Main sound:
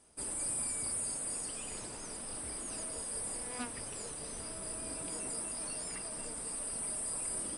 insect buzz